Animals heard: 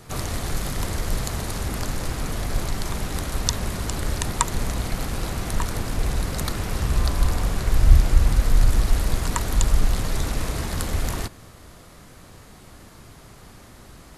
Canada Goose